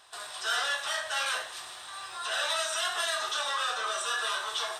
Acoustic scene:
crowded indoor